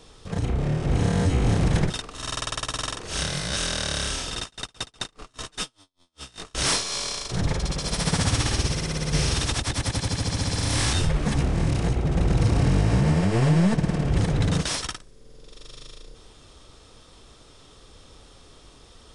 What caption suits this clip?
This is a processed waveform of an engine. I made it with fruity loops granulizer. Enjoy :)